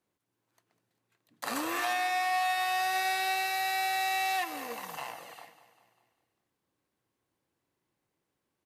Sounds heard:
domestic sounds and home sounds